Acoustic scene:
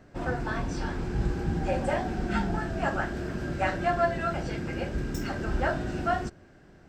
subway